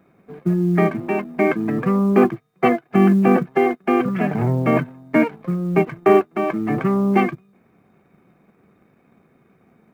Latin Soul Acid Guitar - 96bpm
96bpm, ambient, cool, fender, funky, groovy, guitar, improvised, latin, lofi, loop, oldtape, quantized, rhythmic, salsa, soul, vintage